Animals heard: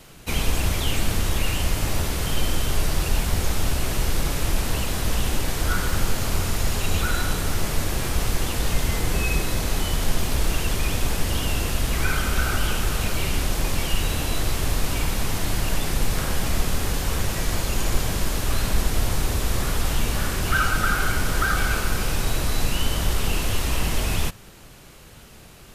American Crow, Black-throated Green Warbler, Hermit Thrush, Scarlet Tanager